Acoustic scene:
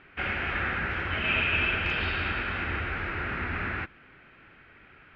subway station